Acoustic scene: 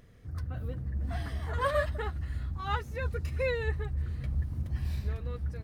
car